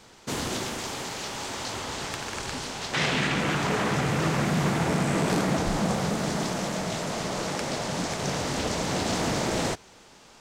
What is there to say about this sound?
A montage, originally made for a production of Shakespeare's "The Tempest" of a storm at sea. Wind, waves, thunderclaps and the sound of creaking timbers.
wind, shipwreck, creak, storm, tempest, waves, sea